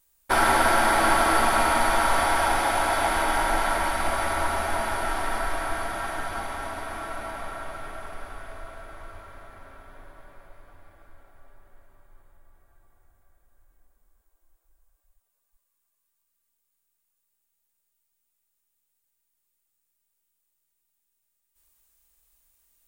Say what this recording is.
Suspense/Horror Ambience
Made using audacity and pual stretch